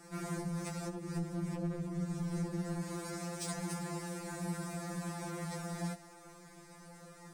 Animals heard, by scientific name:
Yoyetta celis